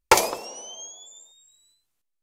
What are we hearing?
this is made from a record of a old camera flash and some percussions jointed and added modular synthesis
badland, flash, futuristic, machine, spotlight